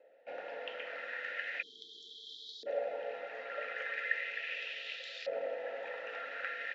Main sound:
pump